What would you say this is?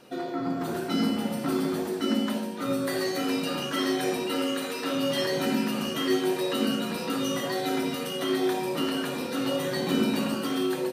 Bali Gamelan Orchestra rehearsal
recording of the rehearsal of the local gamelan orchestra of a small mountain village in bali. this was not a concert for tourists, more like a rehearsal party. they played, laughed and had fun all night long. recorded with my smartphone, so the quality isn´t too good...
bali, gamelan, rehearsal